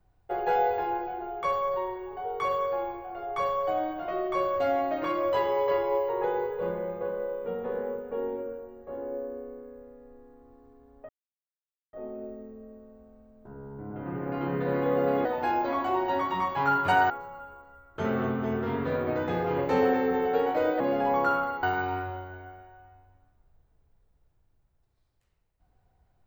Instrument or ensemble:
solo piano